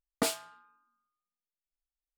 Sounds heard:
snare drum, drum, percussion, musical instrument, music